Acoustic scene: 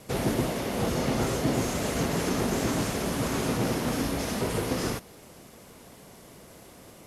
subway station